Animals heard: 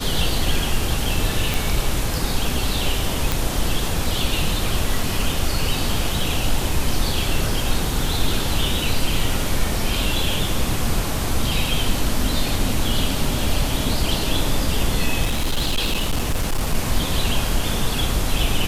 Eastern Wood pewee, Red-eyed Vireo, Wood Thrush